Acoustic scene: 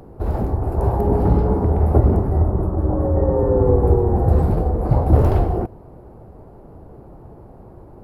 bus